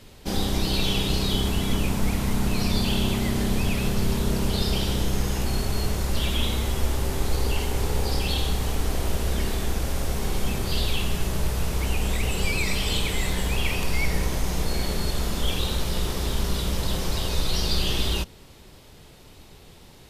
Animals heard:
Black-and-white Warbler, Black-throated Green Warbler, Ovenbird, Red-eyed Vireo, Rose-breasted Grosbeak, Veery